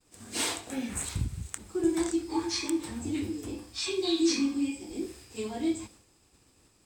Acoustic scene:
elevator